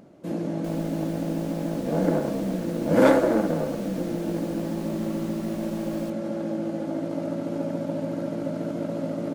Maserati GranTurismo S, V8 engine starting, revving and idling.
start, GranTurismo, motor